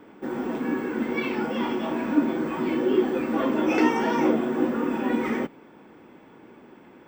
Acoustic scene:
park